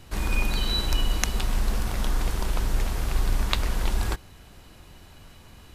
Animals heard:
Hermit Thrush